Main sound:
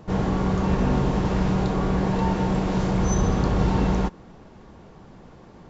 pump